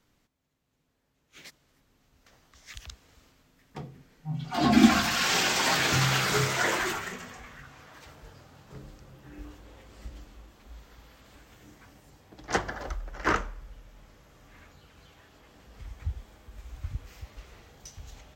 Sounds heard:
toilet flushing, window open close